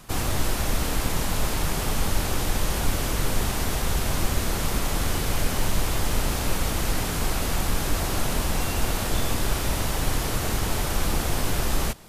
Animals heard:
Hermit Thrush